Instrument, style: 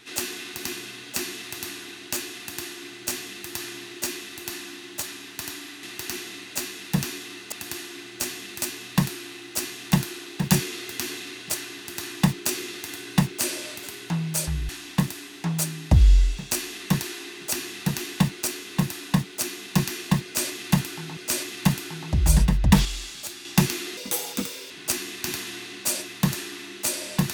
drum kit, jazz